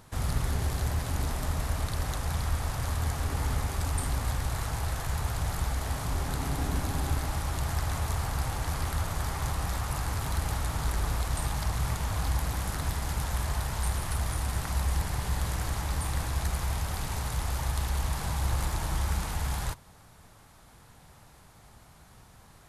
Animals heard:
unidentified bird